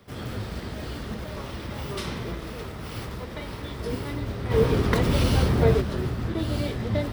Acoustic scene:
residential area